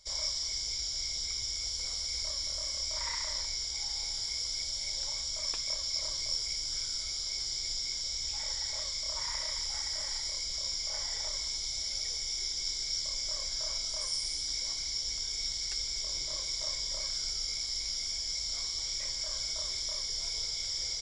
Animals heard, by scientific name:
Boana albopunctata, Boana lundii